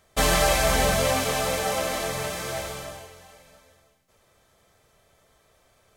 Swoosh FX Medium
Synth swooshing sound of a square wave. Suitable for intros or logos. Available in several intensities.